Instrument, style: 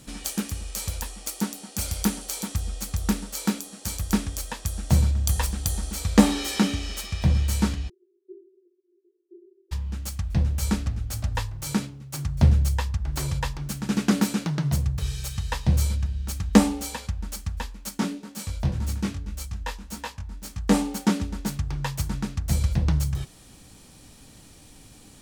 drum kit, jazz